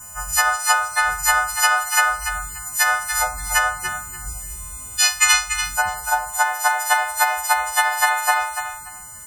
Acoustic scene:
kitchen